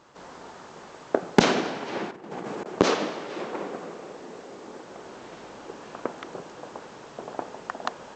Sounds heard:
fireworks, explosion